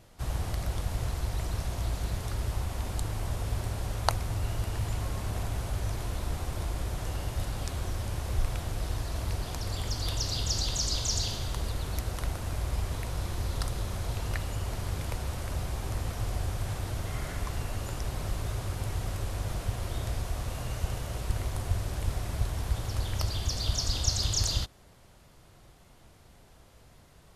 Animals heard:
American Goldfinch, Ovenbird, Red-bellied Woodpecker